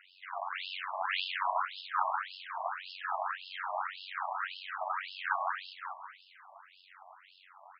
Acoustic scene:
cafe